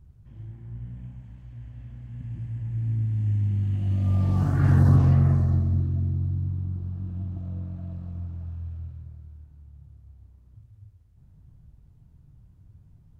Single Motorcycle Passby
A stereo field-recording of one motorcycle passing by on a tight bend on a narrow country road. Zoom H2 front on-board mics.
motorbike, motorcycle, stereo